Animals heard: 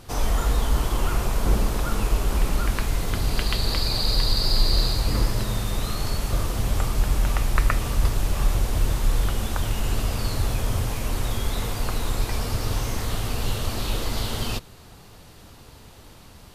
American Crow, Black-throated Blue Warbler, Common Raven, Eastern Wood pewee, Ovenbird, Pine Warbler, Rose-breasted Grosbeak, Veery, Yellow-bellied Sapsucker